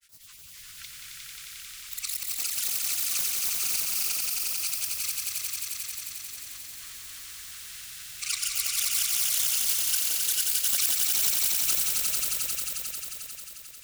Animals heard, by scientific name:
Modestana ebneri